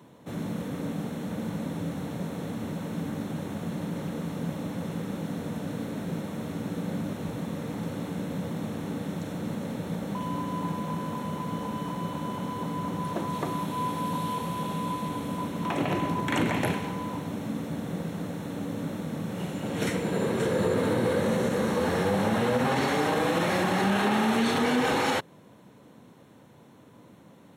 Subway arriving and leaving at Station (Hamburg)
This recording was done at "U-Bahn Buckhorn" in Hamburg at night by Axel S. and me with a Zoom H2n.